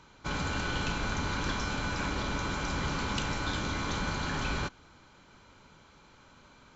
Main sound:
pump